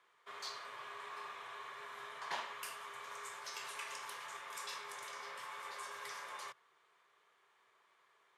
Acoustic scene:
restroom